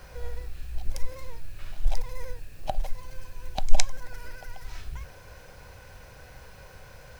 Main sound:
mosquito